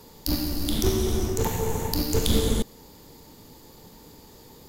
Nursery Sink 0bject count1
Awe, a nursery in a glass of water HIT LOOP!
effects, electric, industrial, noise